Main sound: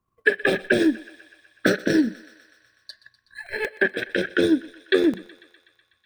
throat clearing